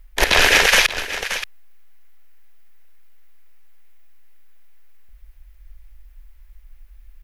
crumpled shit of paper with compressor and speed up effects
paper, shit